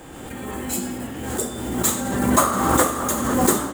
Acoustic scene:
cafe